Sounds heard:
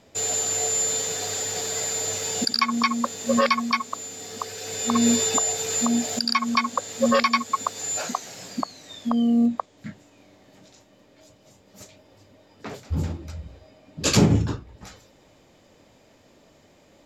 door open close, phone ringing, vacuum cleaner